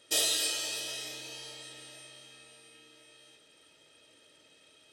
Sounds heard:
crash cymbal, cymbal, percussion, musical instrument, music